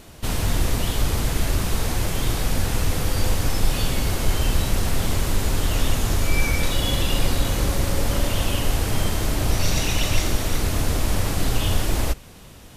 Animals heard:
American Robin, Hermit Thrush, Red-eyed Vireo